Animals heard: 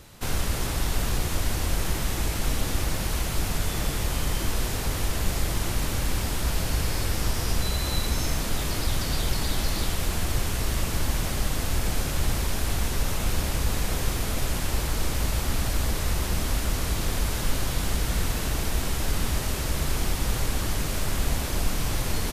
Black-capped Chickadee, Black-throated Green Warbler, Ovenbird